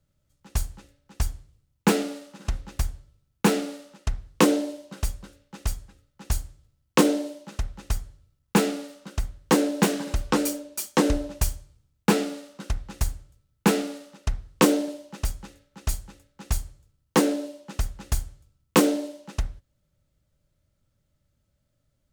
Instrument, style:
drum kit, hiphop